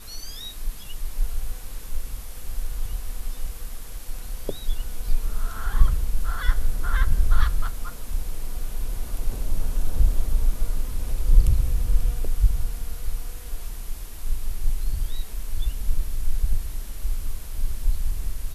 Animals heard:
Erckel's Francolin, Hawaii Amakihi